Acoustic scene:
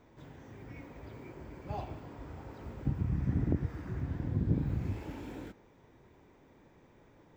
residential area